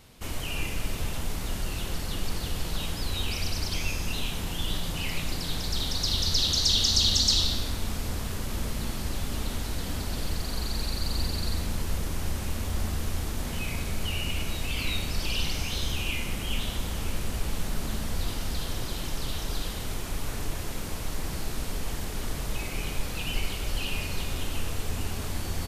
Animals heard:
American Robin, Black-throated Blue Warbler, Ovenbird, Pine Warbler, Scarlet Tanager